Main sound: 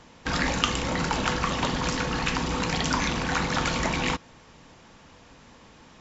pump